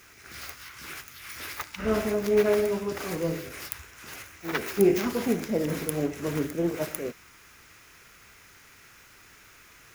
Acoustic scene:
elevator